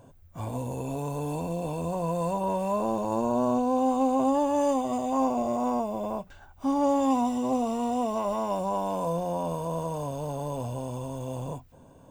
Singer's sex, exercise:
male, scales